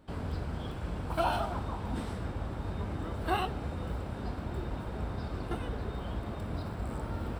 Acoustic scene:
park